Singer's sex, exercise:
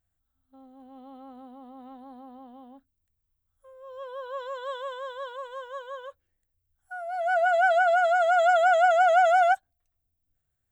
female, long tones